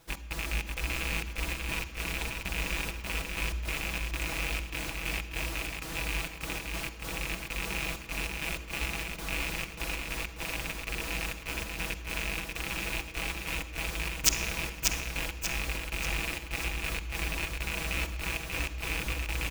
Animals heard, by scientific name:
Leptophyes boscii